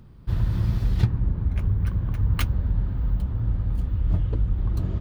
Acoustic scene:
car